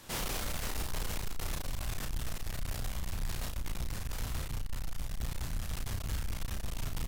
5 minutes of pink noise
testing-purpose, pink, tone, noise